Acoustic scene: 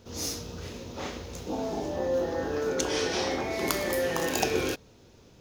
restaurant